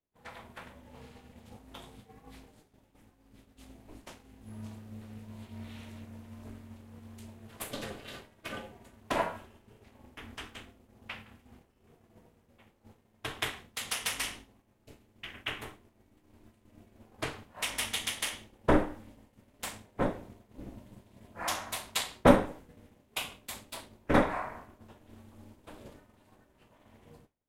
paisaje sonoro café 2 min
paisaje sonoro de una campana de la basura y mi máquina de café, hecho para proyecto colaborativo de TRAMAS, espacios de experimentación artística
te invitamos a ver el proyecto en el que se te invita a colaborar interviniendo estos paisajes